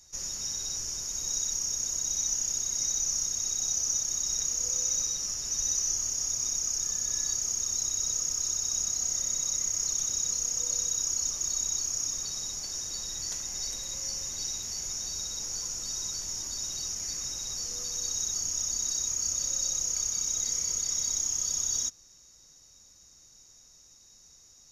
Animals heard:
Cinereous Tinamou, Gray-fronted Dove, Great Antshrike, Hauxwell's Thrush, Plumbeous Antbird, unidentified bird